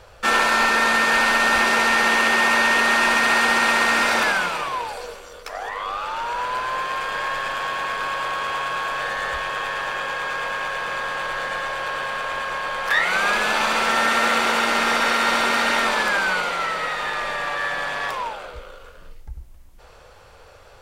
a hair dryer at different speeds